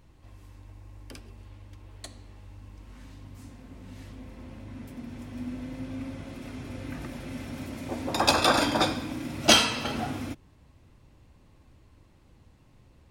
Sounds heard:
cutlery dishes, microwave